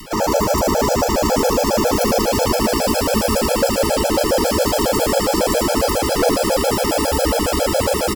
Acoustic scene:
street